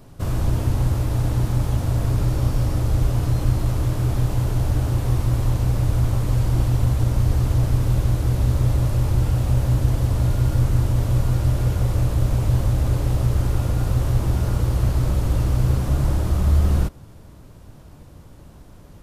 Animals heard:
Black-throated Green Warbler